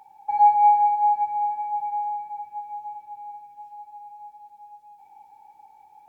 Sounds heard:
bell